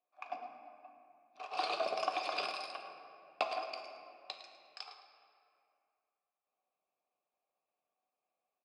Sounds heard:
coin (dropping), domestic sounds and home sounds